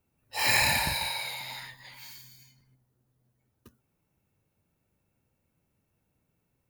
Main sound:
sigh